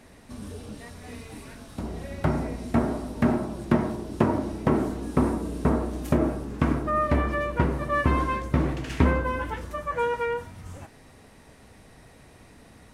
A musician, trumpet and drums in streets of Mexico City